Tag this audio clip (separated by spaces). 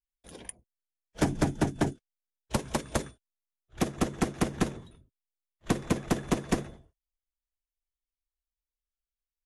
arms army attack bomb charge defense explosive game grenade gun military missile projectile shooting suppression tactical technology turret weapon